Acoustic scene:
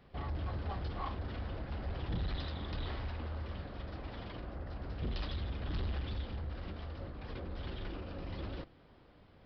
bus